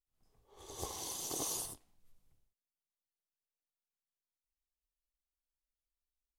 Sip - man
man sipping a drink aloud
canteen, CZ, Czech, drink, drinking, eating, food, man, Pansk, Panska, sip